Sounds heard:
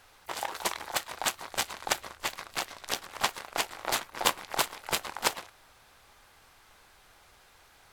rattle (instrument), percussion, musical instrument, music